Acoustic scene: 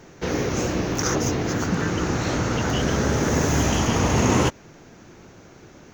street